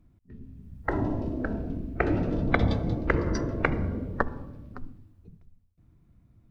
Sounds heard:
walk and footsteps